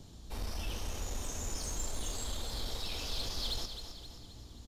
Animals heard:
Blackburnian Warbler, Northern Parula, Ovenbird, Red-eyed Vireo